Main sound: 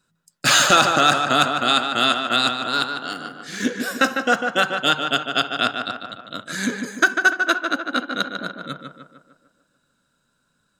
laughter